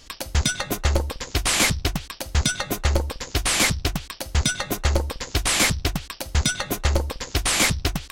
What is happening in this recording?
metal factory
harsh, minimal, beat, industrial, loop, techno, percussion